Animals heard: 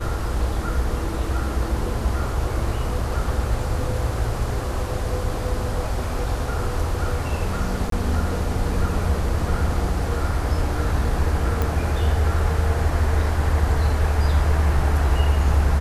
American Crow, Gray Catbird